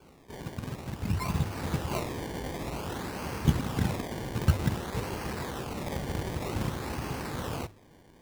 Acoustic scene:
park